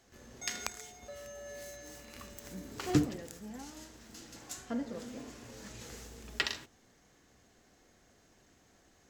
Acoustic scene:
crowded indoor